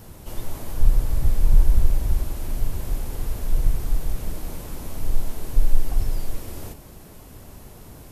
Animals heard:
Rock Wren